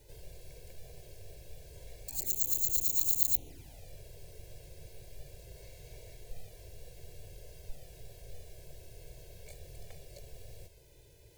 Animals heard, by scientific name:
Parnassiana chelmos